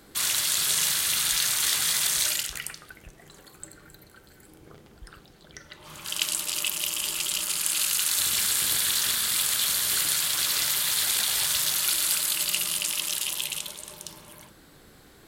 running faucet / abrindo torneira
bathroom, water, sink, drain, running, faucet